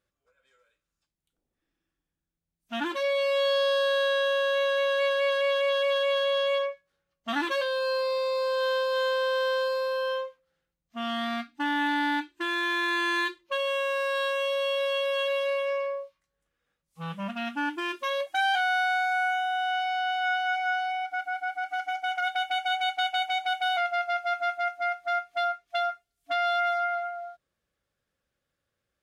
ORTF Clarinet#01
ORTF stereo microphone positioning of clarinet.
clarinet, jazz, microphone, ortf, stereo